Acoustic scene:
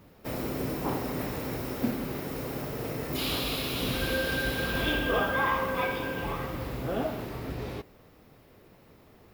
subway station